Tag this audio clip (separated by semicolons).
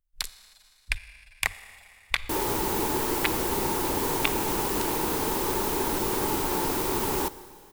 stones; CZ; Pansk; Czech; Panska